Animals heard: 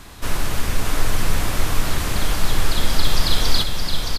Ovenbird